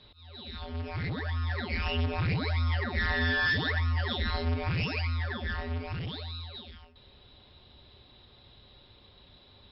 CharlotteRousseau 2013 2014 Didgeridoo
I generated a track :320 Hz. I used an effect "wahwah" and I modified the phase.
I changed the speed (-74). I normalized and I used a melted in opening and closing. it's made me think of the sound of the Didgeridoo.
instrument, Didgeridoo